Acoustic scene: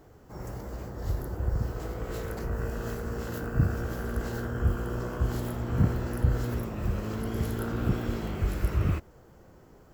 residential area